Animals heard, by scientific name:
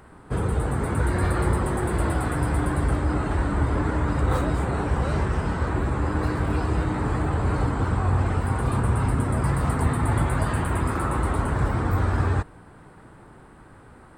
Microcentrum rhombifolium